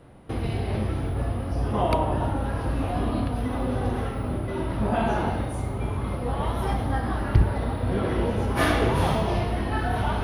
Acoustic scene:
cafe